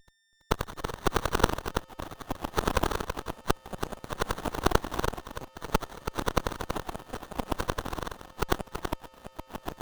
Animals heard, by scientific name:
Parnassiana chelmos